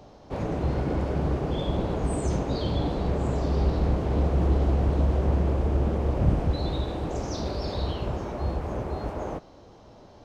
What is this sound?
Birdsong and wind through trees in Stockwood Park
The sound of spring birdsong in a Luton (UK) park with the wind blowing through the trees above.
birds, birdsong, field-recording, nature, park, trees, urban, wind